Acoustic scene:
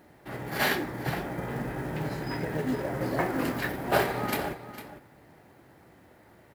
cafe